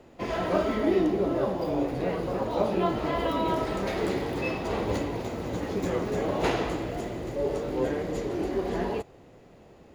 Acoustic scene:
crowded indoor